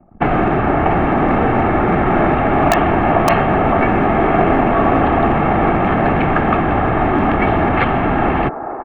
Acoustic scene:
residential area